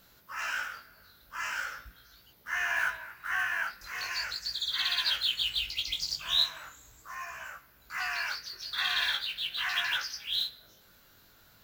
Cawing crows and other birds. Recorded with mobile phone.
cawing, nature, crows, birdsong, caw, raven, birds, crow